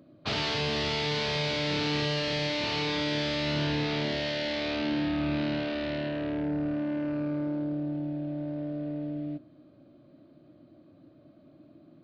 11 Dist guitar power d long
Long d power chord - Distorted guitar sound from ESP EC-300 and Boss GT-8 effects processor.
distorted, distortion, guitar, power-chord, rhythm-guitar